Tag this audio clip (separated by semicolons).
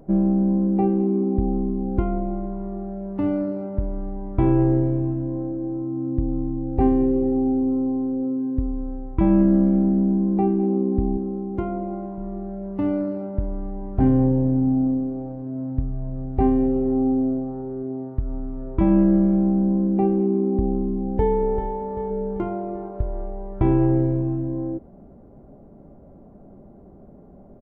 music; lullaby; sleep; mio; evening; relax; wurly; bed; falling-asleep; slow; child; dream; baby